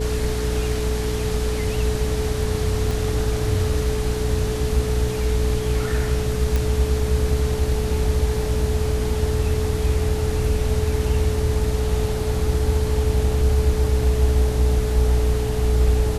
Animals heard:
American Robin, Red-bellied Woodpecker